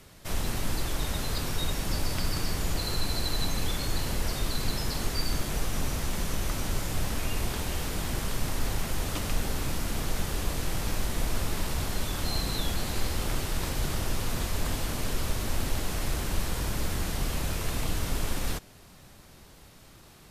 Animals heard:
Black-throated Blue Warbler, Winter Wren